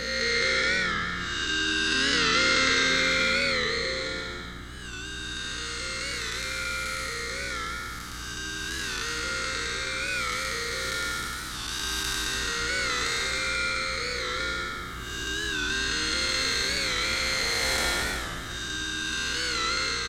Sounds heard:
keyboard typing, phone ringing, window open close